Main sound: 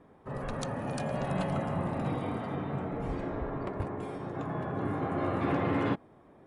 piano